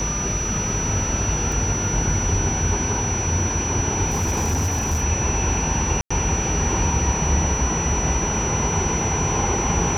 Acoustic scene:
subway